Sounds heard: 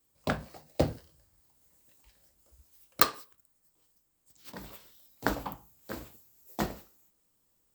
footsteps, light switch